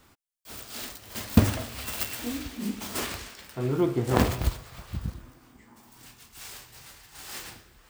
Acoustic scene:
elevator